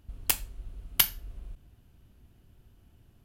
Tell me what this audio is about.
Switch on-off
Button, On, Off, Click, Switch, Plastic